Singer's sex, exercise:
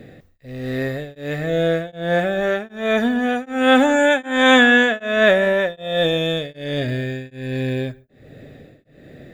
male, scales